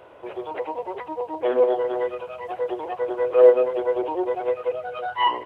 Orchestral Phone Message 6
recorded on a phone, mysteriously, as a message on my answering machine. I have no knowledge as to who recorded it, where it was recorded, or whether it came from a live performance or not. All of the segments of this set combine sequentially, to form the full phone message.
cello, cheap, viola, dirty, violin, bass, glitch, orchestral, glitchy, phone, recording, message, bad